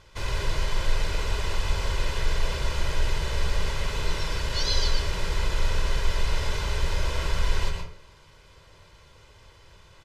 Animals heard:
Hawaii Amakihi